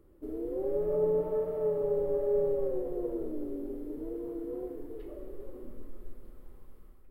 strange wind
ghost, horror, horror-effects, horror-fx, terrifying, terror, thrill, wind